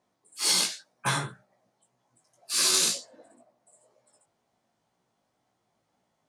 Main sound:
sniff